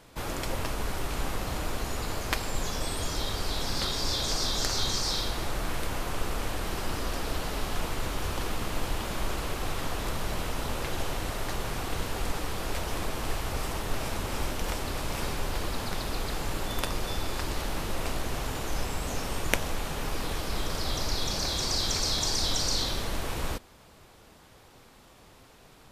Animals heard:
Blackburnian Warbler, Ovenbird, Song Sparrow